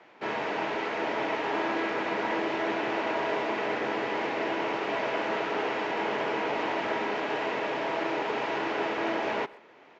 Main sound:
fan